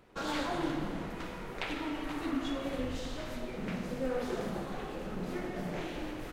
Museum, Children's Play Area 1
airy, ambience, art, chatter, children, echo, gallery, museum, people, play, room